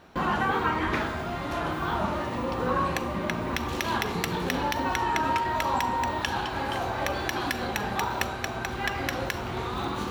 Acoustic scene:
restaurant